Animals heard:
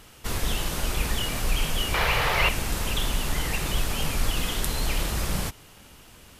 American Robin